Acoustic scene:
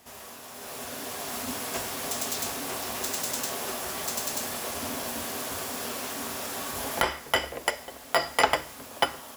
kitchen